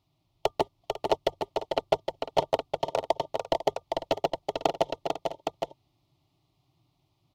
Sound of a horse galloping made with two paper cups.
This sound clip was recorded using the LAB (Learning Audio Booth)
horse, trotting